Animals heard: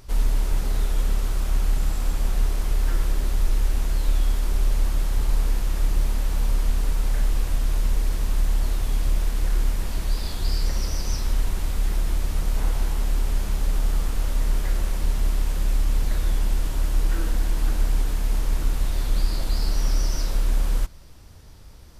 Cedar Waxwing, Northern Parula, Red-winged Blackbird